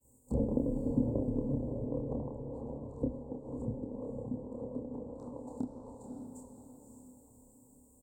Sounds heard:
crumpling and crinkling